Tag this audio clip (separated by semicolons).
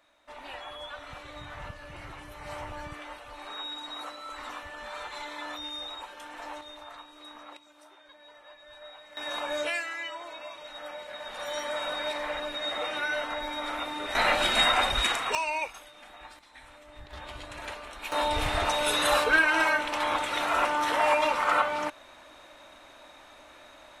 crowd; festival; jeanne; malta; performance; poland; poznan; simone; street; theatre